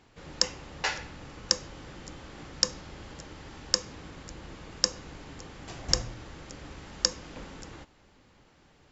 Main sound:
valve